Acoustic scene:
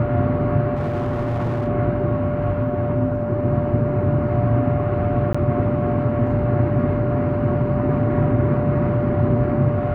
car